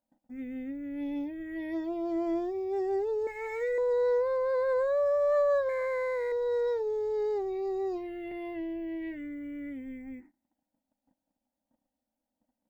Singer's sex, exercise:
male, scales